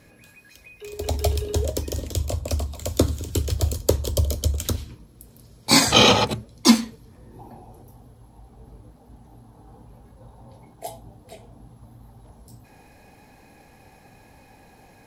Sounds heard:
keyboard typing, phone ringing